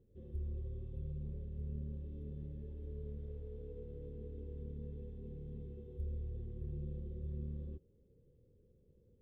Dark Cave Background 2
A second dark ambient background sfx sound creating a mysterious feeling for your game. Perfect for cave, dungeon, horror, creepy, etc.
Looping seamless.